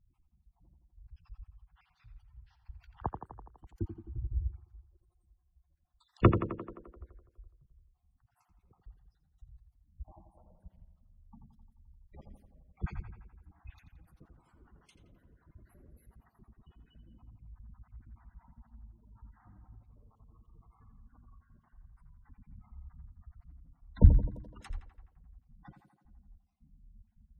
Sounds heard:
footsteps, wardrobe drawer open close, window open close